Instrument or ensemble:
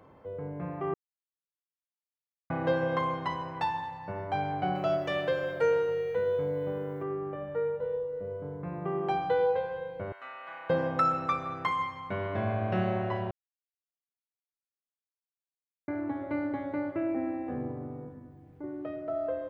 solo piano